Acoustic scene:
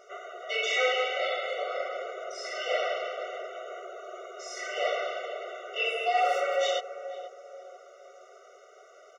subway station